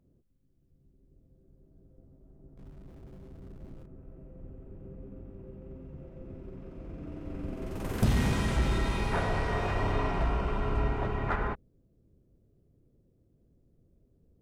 Horror Movie Cue
A sound cue I designed in FL Studio using Omnisphere 2 and 3rd-party VSTs. Best used during a suspenseful/dramatic moment in a movie or video game.